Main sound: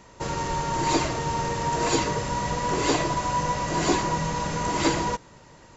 slide rail